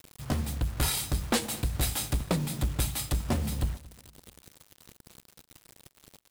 A short drum loop with a distinctive "low-fi" and "raw" feel. Could work well in a drum and bass or hip-hop project. Recorded live with a zoom H2N (line input from a soundboard).
drums, beat, drum-loop, loop, percussion-loop, groove, breakbeat, drum-and-bass, hip-hop, samples